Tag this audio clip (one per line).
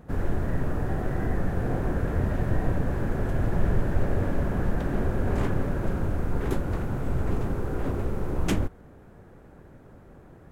Field-Recording
Finland
Finnish-Broadcasting-Company
Luonto
Nature
Soundfx
Suomi
Tehosteet
Tuuli
Tuulimylly
Wind
Windmill
Yle
Yleisradio